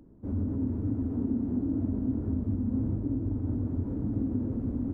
Scary Ambiance
Scary low wind ambiance
ambiance, ashley, brastad, horror, low, powerline, scary, sfx, sounds, wind